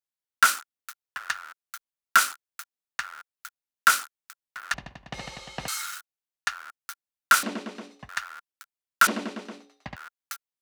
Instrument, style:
drum kit, hiphop